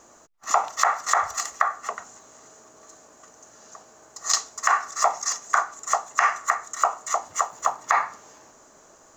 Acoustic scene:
kitchen